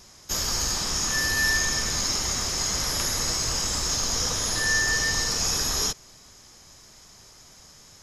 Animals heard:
Amazonian Motmot, Hauxwell's Thrush, Rufous-capped Antthrush